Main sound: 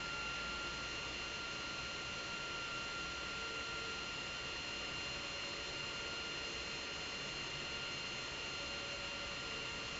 pump